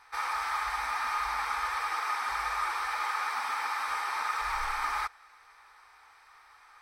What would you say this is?
Samsung P80SD - 7200rpm - FDB
A Samsung hard drive manufactured in 2006 close up; spin up, writing, spin down.
This drive has 2 platters.
(spinpoint hd160jj)
machine, rattle